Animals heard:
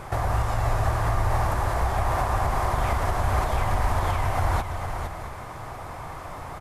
Northern Cardinal